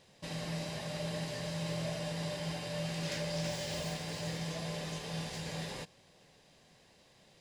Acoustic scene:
restroom